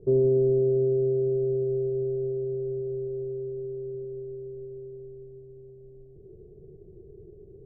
C, on a nylon strung guitar. belongs to samplepack "Notes on nylon guitar".